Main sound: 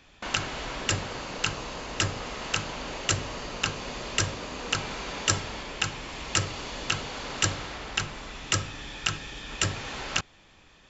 valve